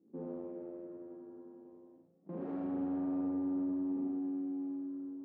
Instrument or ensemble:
electric guitar